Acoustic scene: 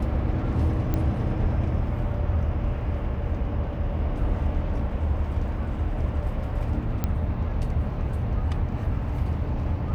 car